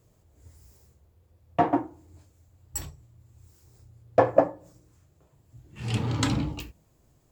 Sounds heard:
cutlery dishes, wardrobe drawer open close